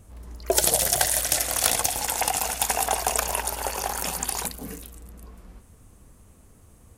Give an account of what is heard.
office watercoolermono
Sounds of a small office recorded with Olympus DS-40 with Sony ECMDS70P. Monophonic recording of a water cooler dispensing water.
office, field-recording, cooler, water